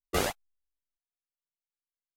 A short electronic sound effect similar to "Attack Zound-47" but a bit more noisy. This sound was created using the Waldorf Attack VSTi within Cubase SX.